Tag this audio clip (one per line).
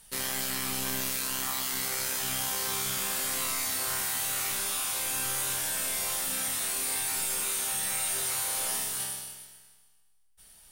comb
grain